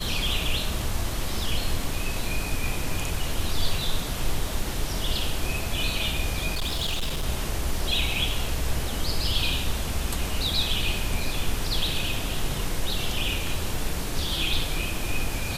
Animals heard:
Blue-headed Vireo, Red-eyed Vireo, Tufted Titmouse